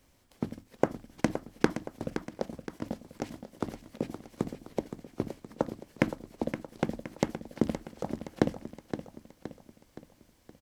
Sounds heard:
run